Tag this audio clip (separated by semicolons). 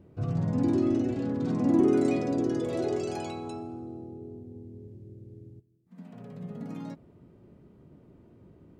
glissando; harp; music